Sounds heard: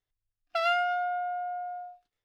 wind instrument and woodwind instrument, musical instrument, music